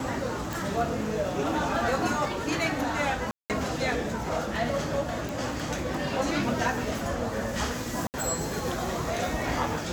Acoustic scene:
restaurant